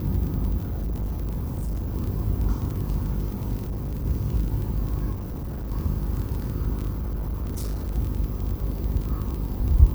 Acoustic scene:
residential area